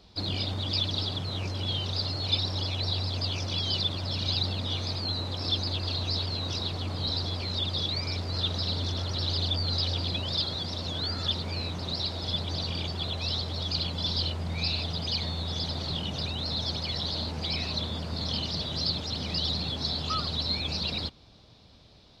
07.Morning-at-Pwll-Caerog
Recording on the Pwll Caerog campsite in the morning, during the summer.
birdsong, field, field-recording, sparrows